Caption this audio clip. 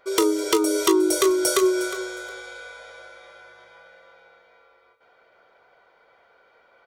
Klasky-Csupoesque Beat (130BPM 11 8) Pattern 010m (with Drums)
Short, single bar loops that use a unique tuning system (that I have described below). The end result of the tuning system, the timbre of the instrument, and the odd time signature (11/8) resulted in a sort of Rugrats-esque vibe. I named the pack based on the creators of Rugrats (Klasky-Csupo). The music has a similar sound, but it's definitely it's own entity.
There are sixteen basic progressions without drums and each particular pattern has subvariants with varying drum patterns.
What was used:
FL Studio 21
VST: Sytrus "Ethnic Hit"
FPC: Jayce Lewis Direct In
Tuning System: Dwarf Scale 11 <3>
Instead, the scale used is actually just-intoned (JI) meaning that simple ratios are used in lieu of using various roots of some interval (in the case of 12 tone temperament, each step is equal to the twelfth root of 2, then you take that number and you multiply that value by the frequency of a given note and it generates the next note above it).